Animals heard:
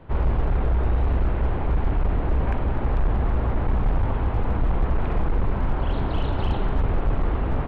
Eastern Wood pewee, Mourning Warbler